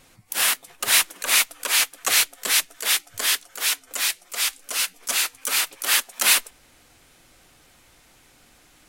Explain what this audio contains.
Spray Bottle sounds
febreeze, spray, spray-bottle